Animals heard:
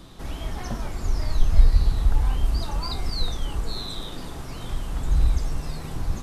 Rufous-collared Sparrow